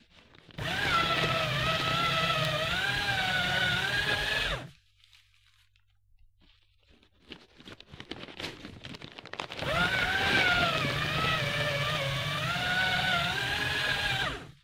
my Hama CC 614L shredding two sheets of paper, with paper rustling
paper, shredder, trashcan